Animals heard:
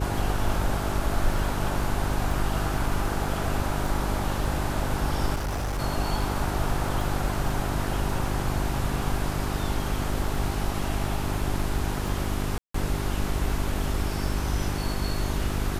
Black-throated Green Warbler